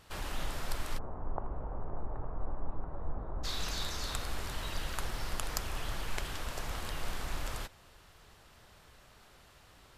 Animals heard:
Ovenbird, Red-eyed Vireo